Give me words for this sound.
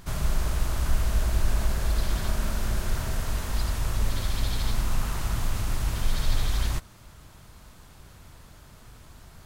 Gunfire in the distance 01
Recorded in the fields, close to my garden an almost quiet night. In this recording you can hear gunfire from the local fireing course, a couple of kilometers away. It's a clear day and not too windy, so the sound travels quite nice, as you can hear. There's also some noise in the background, from a farmer who's harvesting, some cars and a lot of birds.
This was recorded with a TSM PR1 portable digital recorder, with external stereo microphones. I haven't edited this soundclip on purpose. Noisereduction is doing harm to the gunshots, so i decided to leave it as it is.